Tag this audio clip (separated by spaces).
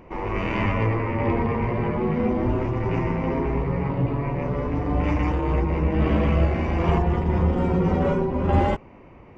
aeroplane dramatic guitar processed scratch slide sound-effect